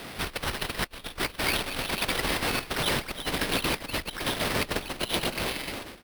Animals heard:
Eurasian Skylark